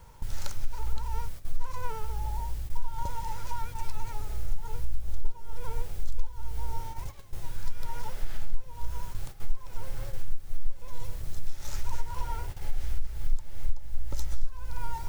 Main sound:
mosquito